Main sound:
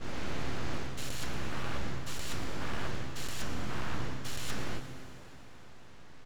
valve